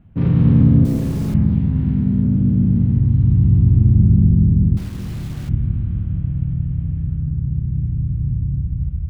Sound from phone sample pack vocoded with Analogx using ufomonoA4 as the carrier. Delay added with Cool Edit. 3D Echo chamber effect added then stretched more and flanger added.